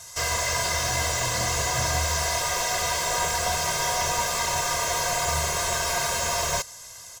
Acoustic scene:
restroom